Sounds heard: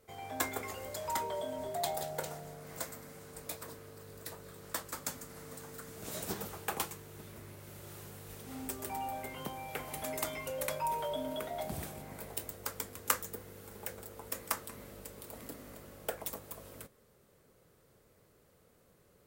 keyboard typing, phone ringing